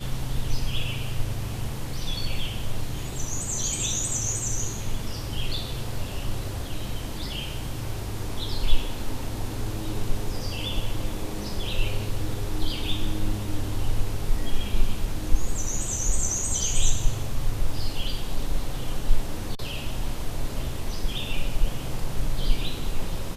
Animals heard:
Black-and-white Warbler, Red-eyed Vireo